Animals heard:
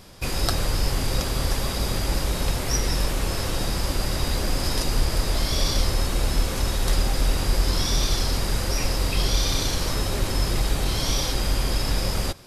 unidentified bird